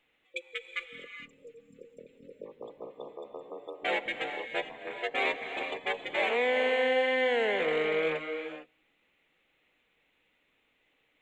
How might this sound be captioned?
1115 tombola cracklebox clicking timestretch
I took Tombola's recording of a cracklebox clicking and emitting a kazoo-like sound at the end. Using Audacity, I transformed it by stretching the time by -70%.